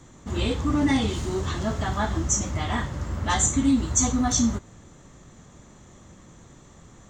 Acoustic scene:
bus